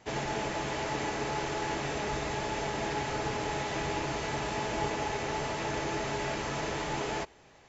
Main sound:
fan